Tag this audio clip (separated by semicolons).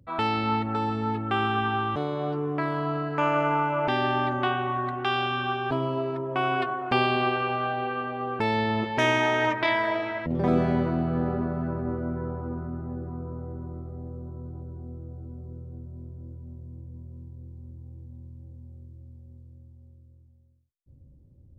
CLASSICAL; ELECTRIC; GUITAR